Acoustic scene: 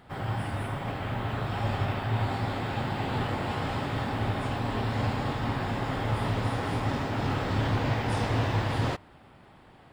residential area